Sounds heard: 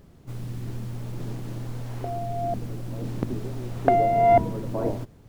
telephone, alarm